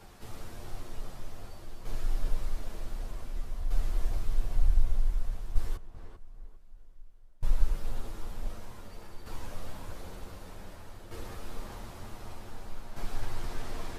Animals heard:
Black-throated Green Warbler